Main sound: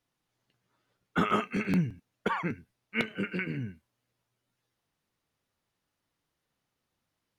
throat clearing